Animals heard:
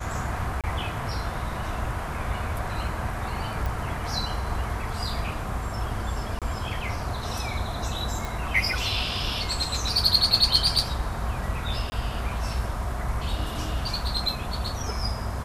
Gray Catbird, Red-winged Blackbird, Song Sparrow